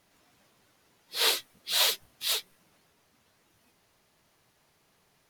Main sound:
sniff